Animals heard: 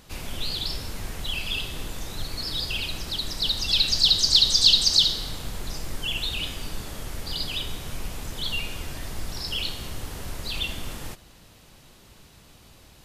Eastern Wood pewee, Ovenbird, Red-eyed Vireo